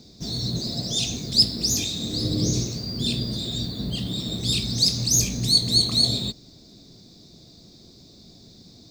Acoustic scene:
park